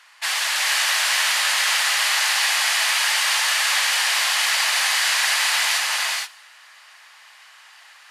Recording of a waterfall.
water, waterfall, water-sound